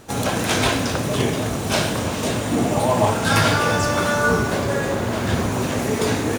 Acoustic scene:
cafe